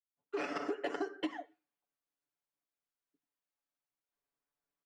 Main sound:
cough